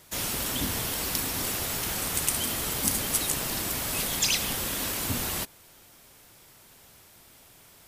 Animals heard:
White-browed Sparrow-Weaver